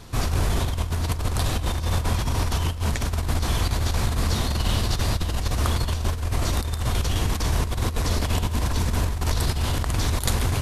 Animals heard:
Black-capped Chickadee, Red-eyed Vireo